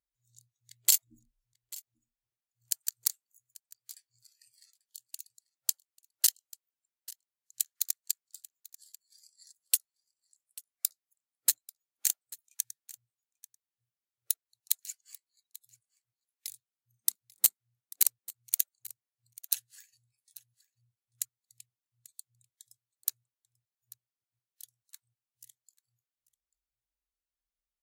Pair of handcuffs being open, closed, and fiddled with.
handcuffing, cuffs